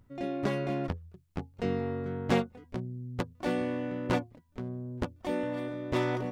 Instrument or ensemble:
acoustic guitar